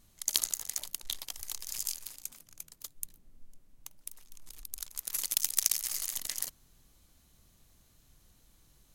Seaweed dry-crumble 090714
Recording of crumbling dry seaweed. Tascam DR-100.